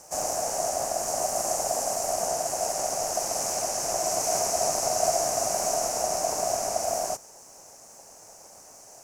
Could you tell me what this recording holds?
porto 22-05-14 waves during a storm, wind .1
Breaking waves in a stormy day with wind, sand beach
rock, sea, tide, atlantic, wind, field-recording, sand, sea-side, waves, binaural, storm, spring, water, surf, wave, beach, ocean